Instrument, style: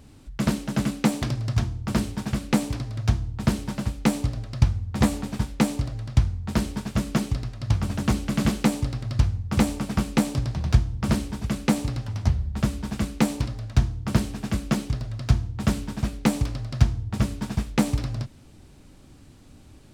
drum kit, latin